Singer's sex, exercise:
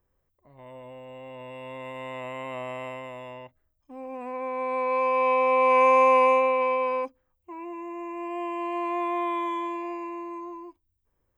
male, long tones